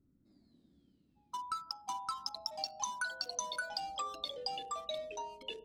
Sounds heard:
phone ringing, vacuum cleaner